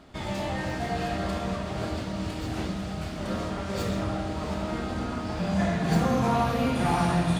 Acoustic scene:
restaurant